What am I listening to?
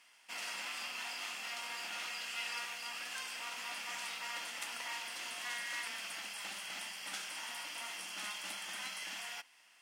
"Peach Festival.." is composed entirely of field recordings I took while finishing up my debut album near the end of 2012. At the time I was mainly staying with my parents in Romeo, MI, a very small rural town that was celebrating its annual "Peach Festival" at the time. There were a wealth of sounds to capture in this environment, and the best few made it into this soundscape:
-a peaceful church bell melody from about 1/2-1 block away
-a middle school football team cheering back-and-forth with their cheerleader counterparts (this section taped during the rehearsal for a parade)
-crickets, birds, dogs barking, foot steps on sidewalk, and other small-town ambiance (someone hammering away at something?)
-a pee wee football practice from about 100 yds (coaches whistles, kids yelling)
-cars passing
-a marching band warming up
Stefanski, general-noise, ambient, soundscape, ambiance, field-recording, nature, ambience, R, bells, found-sounds, kids, background-sound, J, atmosphere